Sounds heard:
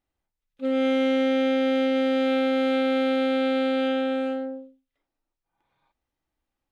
wind instrument and woodwind instrument, musical instrument, music